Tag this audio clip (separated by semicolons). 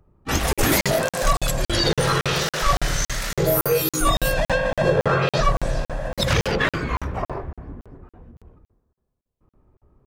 abstract; atmosphere; background; cinematic; dark; destruction; drone; futuristic; game; glitch; hit; horror; impact; metal; metalic; morph; moves; noise; opening; rise; scary; Sci-fi; stinger; transformation; transformer; transition; woosh